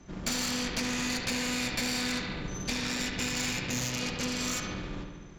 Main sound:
slide rail